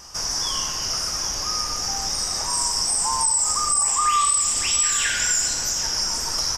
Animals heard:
Screaming Piha, Thrush-like Wren